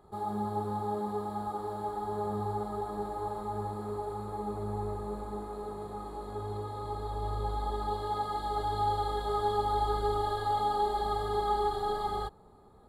An ethereal sound made by processing a acoustic & synthetic sounds.